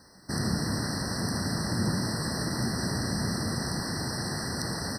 Rain And Thunder In The Forest
Recorded during a heavy thunderstorm near Hamburg